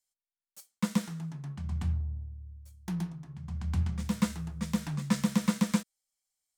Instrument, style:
drum kit, rock